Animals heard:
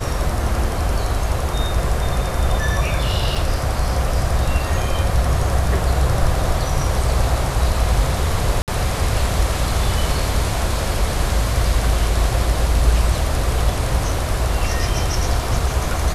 Red-winged Blackbird, Song Sparrow, Wood Thrush, unidentified bird